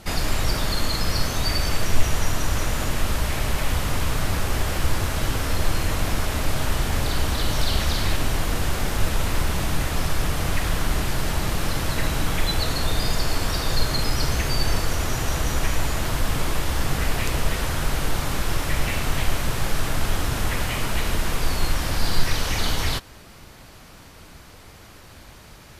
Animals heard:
Black-throated Blue Warbler, Hermit Thrush, Ovenbird, Winter Wren